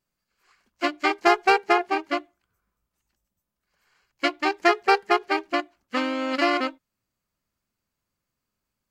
DM 140 CMin SAX LINE 2
DuB HiM Jungle onedrop rasta Rasta reggae Reggae roots Roots